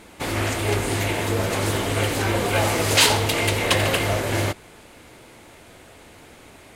atmo espresso
amosphere recorded by nagra ares-p at restaurant in hospital, bratislava ruzinov.
slovak, free, nagra, espresso, atmo, restaurant, coffee, bar